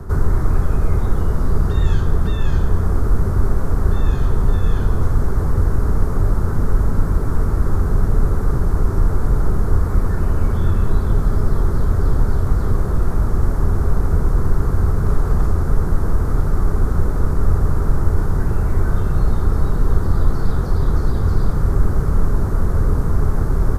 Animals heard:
Blue Jay, Ovenbird, Swainson's Thrush